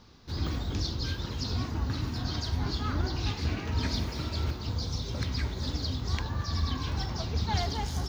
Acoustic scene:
park